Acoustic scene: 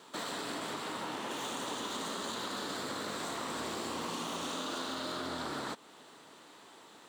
street